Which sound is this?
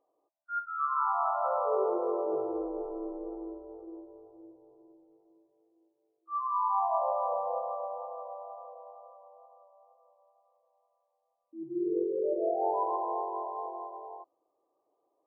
Flashback Synth
A series of synth sounds that can be used to precede or end a flashback or dream sequence in your project. Created in Soundtrap.